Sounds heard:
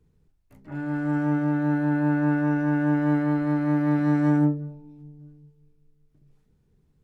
bowed string instrument, musical instrument, music